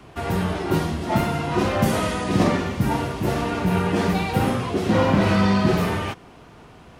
Walking out through the Atchison Farmer's Market back to the van to go home. A bit of people talking and greeting each other, some chatter between me and the bus driver about a meat and eggs seller with rather high prices, as we walk back. Atchison Jazz Express is playing as it's National Farmer's Market week, they don't always have live music, it's usually a dj. Recorded with IPhone SE2020 internal mic, then edited with Goldwave on my PC. Toward the end you hear the generator for the Thai food truck from Leavenworth as we walk by it.
breathing, Atchison, people, jazz, music, brass-band, band, talking, feet, food-truck, footsteps, human, field-recording, summer, walking, ambience, talk, voices, rural, farmers-market, generator, small-town